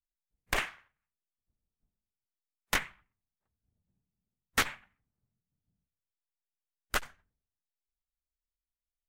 These are bangs I made from smashing a hammer on a roll of caps. I was going to use them to make explosions, but because they didn't work well for that, I decided to label them 'slaps' and I do think they sound like slaps, even if a bit stereotypical!